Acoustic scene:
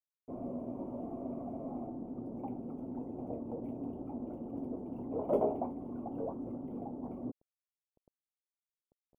kitchen